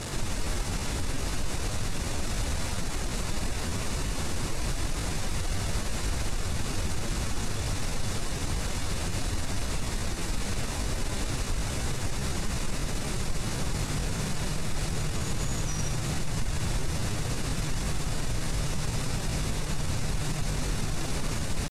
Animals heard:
Black-throated Green Warbler